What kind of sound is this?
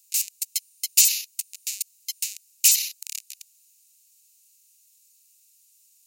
shuffly and crunchy
nintendo, lsdj, loop, gameboy